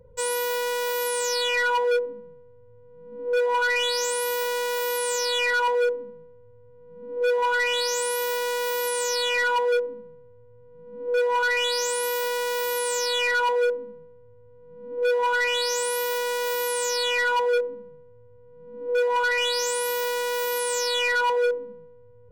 Itchy Ass Crack
I think I just didn't give a crap when I was naming this sound xD Its annoying, like that itch you just can't scratch!
bee, buzz, annoying, oscillating, fly